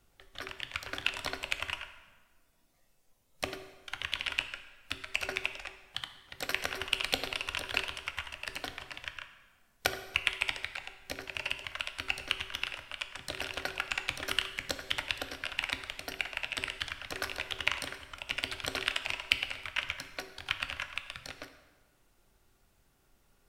Mechanical keyboard typing
G413 typing sounds. Not particularly noisy. Pretty generic typing sound for universal purposes.
Lately everyone's been hyped over deep thoccs, but I find those pretty unusable for SFX in videos etc., cuz they're just not the typical typing sound.